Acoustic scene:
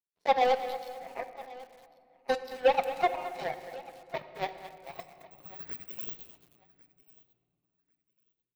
kitchen